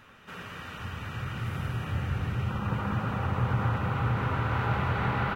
Horror Build up 15 Run!
Horror Build up Riser Sound FX - created by layering various field recordings and foley sounds and processing them.
Sound Design for Horror
tension-builder, build-up, dread, anticipation, riser, run-for-your-life, tension, horror-build-up, horror-riser, horror